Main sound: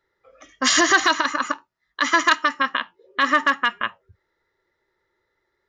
laughter